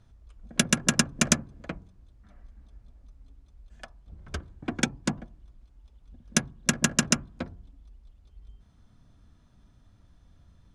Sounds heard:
motor vehicle (road), vehicle